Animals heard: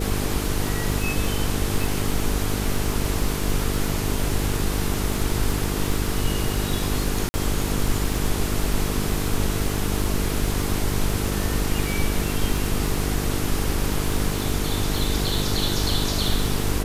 Hermit Thrush, Ovenbird